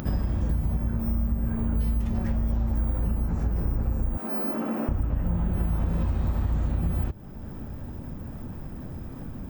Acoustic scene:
bus